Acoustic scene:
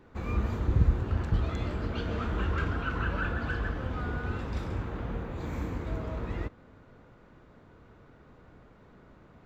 park